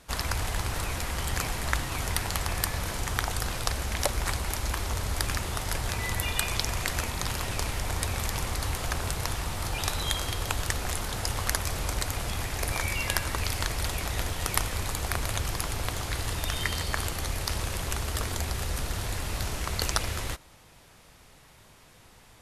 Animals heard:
Northern Cardinal, Wood Thrush